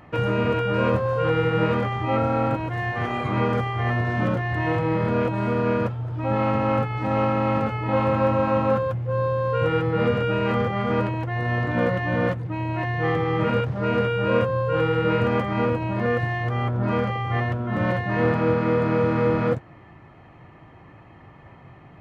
MM Project - 7 Oh Susanna
Musée Mécanique recording project - 7 Oh Susanna
"Early Hand Organ
One of the first music boxes and still in prefect operating condition. Electrified that you may enjoy hearing this very old instrument"
accordion, arcade, box, coin-operated, field-recording, Fishermans, game, hand, harmonica, machine, mechanical, Musee-Mecanique, museum, music, music-box, Oh, Oh-Susanna, old, old-time, organ, play, San-Francisco, song, squeeze, street-musician, Susanna, vintage, Wharf